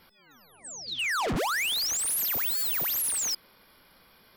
Radio scan
Ideal for making house music
Created with audacity and a bunch of plugins
acid, fx, house, ping, quality